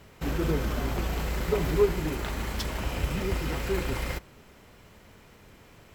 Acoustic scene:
street